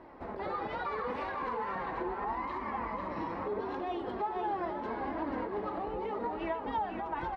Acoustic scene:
park